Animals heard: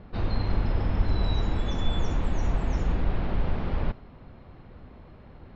Black-and-white Warbler, Black-capped Chickadee, Winter Wren